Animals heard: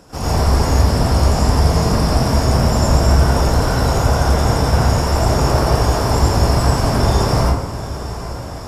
Black-capped Chickadee